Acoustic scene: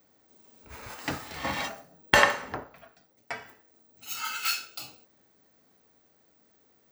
kitchen